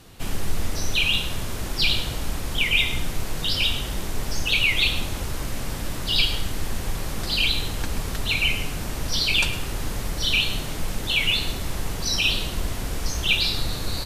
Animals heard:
Black-throated Blue Warbler, Red-eyed Vireo